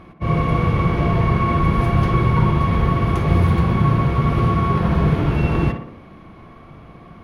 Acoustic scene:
subway